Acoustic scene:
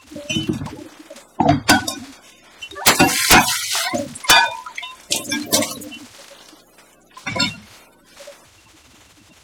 kitchen